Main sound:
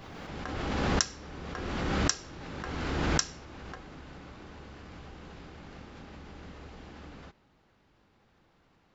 valve